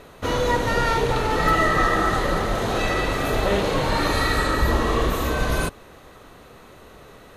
museum atmos
General atmosphere recorded in the National Museum of Scotland, Edinburgh.
Recorded on a Sharp Mini disc recorder and an Audio Technica ART25 Stereo Mic
ambience, atmos, hall, museum, people